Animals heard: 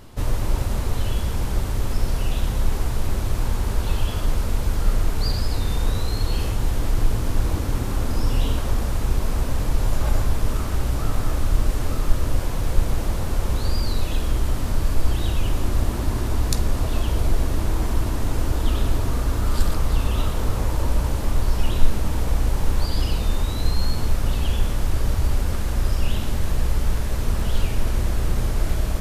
Eastern Wood pewee, Red-eyed Vireo